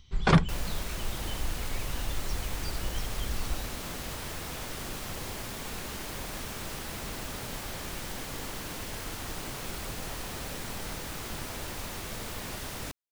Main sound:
train